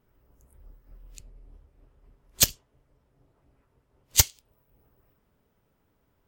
Lighter Flicks
Flicking a lighter.